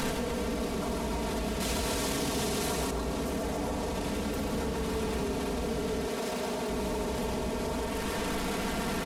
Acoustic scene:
subway station